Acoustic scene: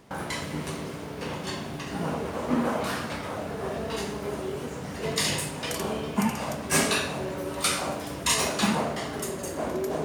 restaurant